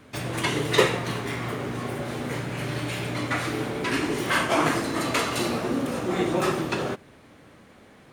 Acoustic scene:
restaurant